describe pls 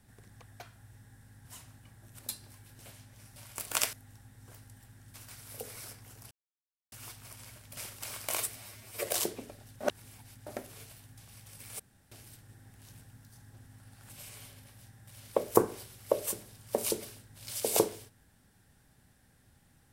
1019-chopping kale
Destemming and chopping kale on a wood cutting board.
cooking, chopping, vegtables, cutting-board